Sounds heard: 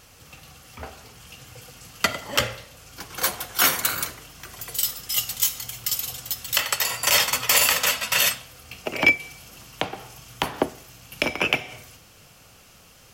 cutlery dishes, running water